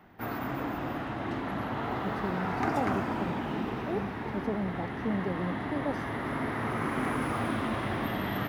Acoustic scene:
street